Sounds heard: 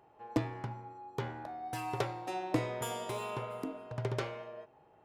plucked string instrument, musical instrument, music